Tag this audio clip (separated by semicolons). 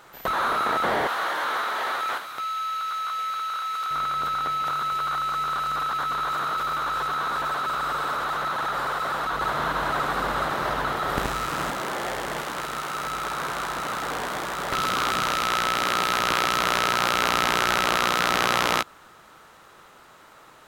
electromagnetic; abstract; soundscape; field-recording; noise